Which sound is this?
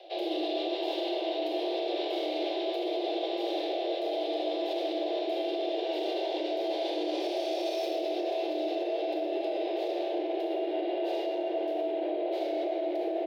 Another very old production, I think this one's from around 2009 even!
Using the reverb of a chord I made on my guitar I created a drone-y, washed out sound. Added some subtle bitcrushed drums, cymbals and a VST synthesizer plays some notes to fill it out a bit, and a dark brooding bass-like instrument pulls up near the end of the track.
ambient, drone, drums, freaky, guitar, horror, mysterious, sinister, synth